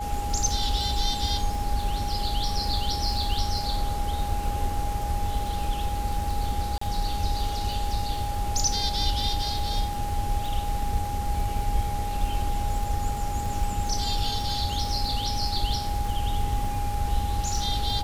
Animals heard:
Black-and-white Warbler, Black-capped Chickadee, Common Yellowthroat, Ovenbird, Red-eyed Vireo